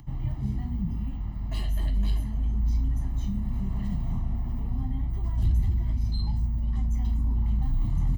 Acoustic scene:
bus